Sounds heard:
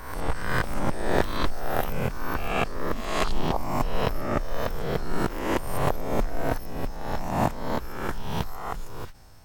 run